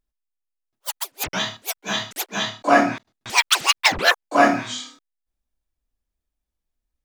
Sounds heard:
scratching (performance technique), musical instrument, music